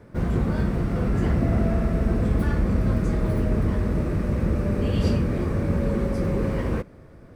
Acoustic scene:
subway